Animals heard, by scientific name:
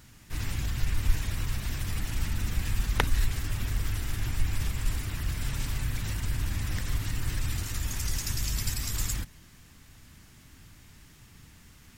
Chorthippus biguttulus